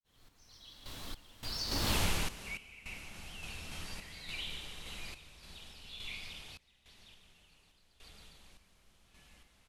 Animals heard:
Indigo Bunting, Mourning Warbler, Ovenbird, Red-eyed Vireo